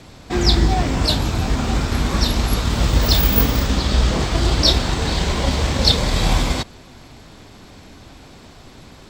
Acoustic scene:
residential area